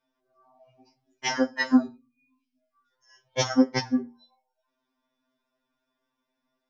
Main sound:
cough